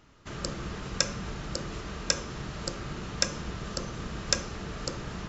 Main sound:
valve